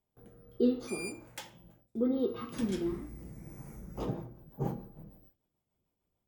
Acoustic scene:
elevator